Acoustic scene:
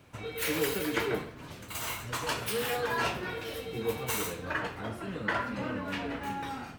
restaurant